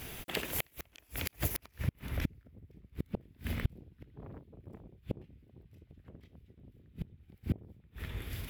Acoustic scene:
residential area